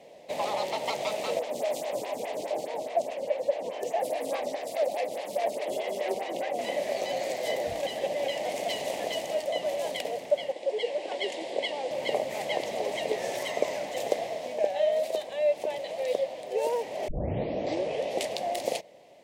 Birds in the park 3
Birds in a park recorded on Zoom H4
Ambiance, Birds, City, Countryside, Ducks, Movie, outside, Park, Passing, People, Public